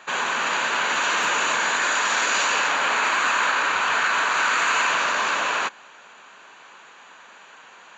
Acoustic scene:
street